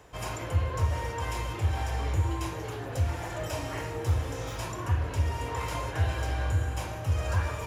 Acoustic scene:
cafe